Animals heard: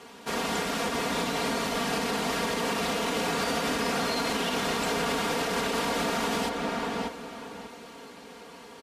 Eastern Wood pewee, Hermit Thrush